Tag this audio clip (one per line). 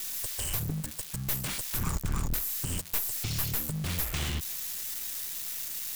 electronic
grunge
instrumental
loop